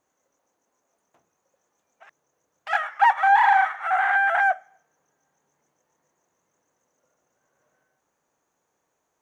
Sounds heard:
chicken and rooster, fowl, livestock and farm animals and working animals, animal